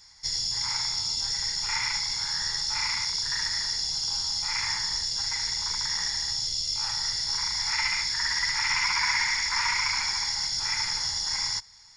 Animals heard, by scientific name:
Boana albopunctata